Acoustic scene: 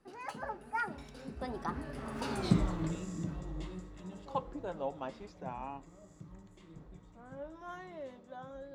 restaurant